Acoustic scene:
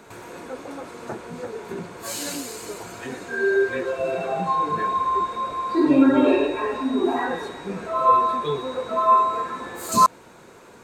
subway